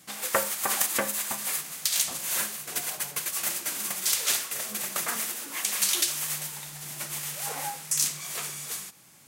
This sound has been produced with different objects like tubes, bottles and plastics to imitate the sound of the wind that we have in our region: the Tramuntana wind. We are inspired by the picture "Noia a la Finestra" by Salvador Dalí, so we produce also the sound of the sea, the crunch of the boats and the windows, etc. This is the recording from one specific corner of the class. There are some more, so we can have as a result of this pack, a multi-focal recording of this imaginary soundscape. We recorded it in the context of a workshop in the Institut of Vilafant, with the group of 3rEso C.
3rESO-C, Institut-Vilafant, crunch, sea, seagulls, tramuntana, wind, workshop